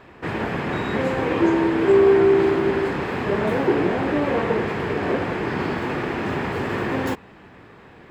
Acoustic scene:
subway station